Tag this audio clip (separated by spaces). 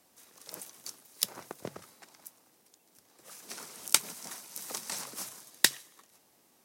tree Ext wood-branch snap break field-recording foley